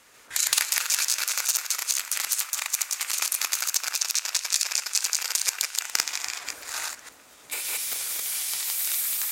Shaking spray box and spraying
Shaking a box of paint spray and spraying.
a, box, graffiti, paint, shaking, spray, spraybox, spraying